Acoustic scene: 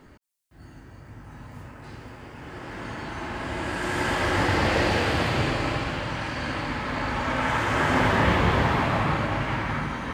street